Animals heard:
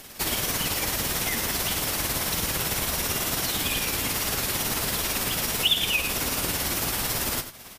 Common Bulbul